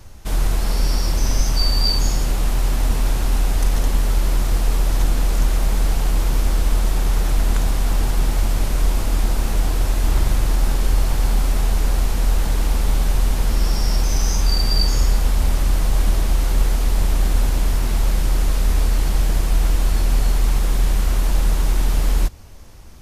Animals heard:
Black-throated Green Warbler